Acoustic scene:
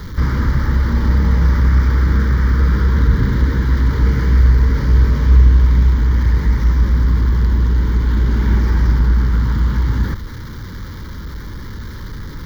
street